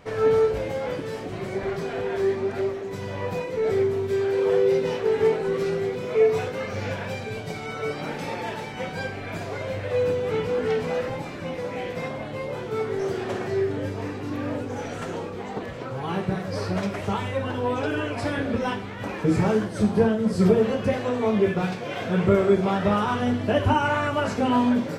Sct Hans irish song 2012-06-23
The celebration of mid summer continues inside a large tent, where two musicians entertain with some very nice irish folk music.